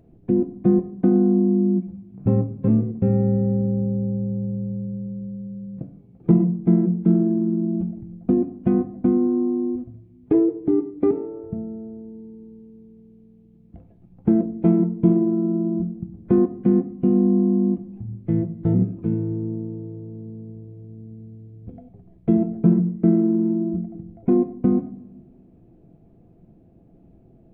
Fmaj7 jazzy 120bpm
chords, guitar, jazz